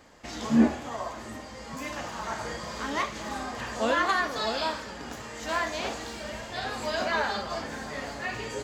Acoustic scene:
cafe